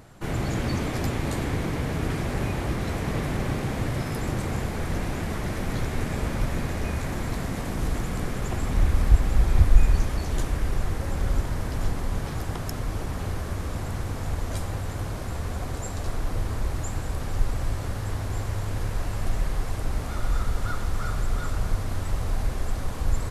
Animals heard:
American Crow, Black-capped Chickadee, Blue Jay